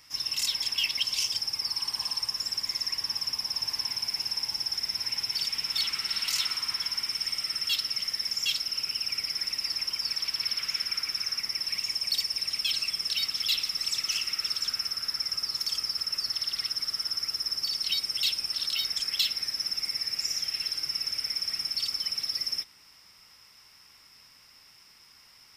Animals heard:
Fork-tailed Drongo